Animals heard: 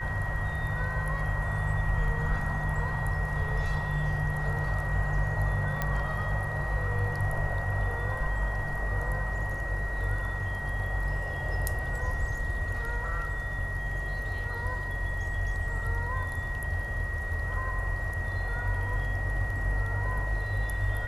Black-capped Chickadee, Canada Goose, Song Sparrow, unidentified bird